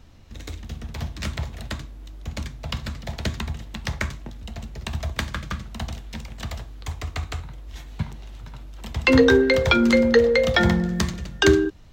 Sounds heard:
keyboard typing, phone ringing